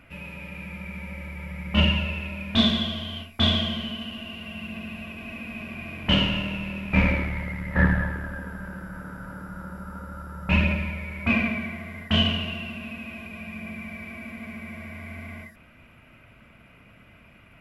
hauptteil fx1
harmonies with fx for sampling.
played, an1-x, freehand, yamaha